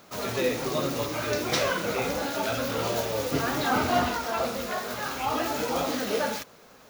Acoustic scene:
restaurant